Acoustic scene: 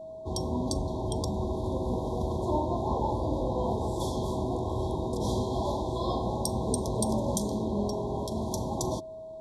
restaurant